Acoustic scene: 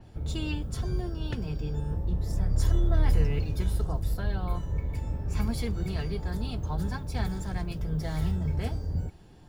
car